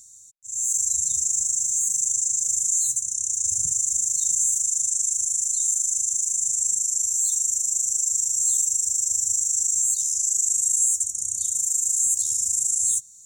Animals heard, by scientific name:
Amphipsalta zelandica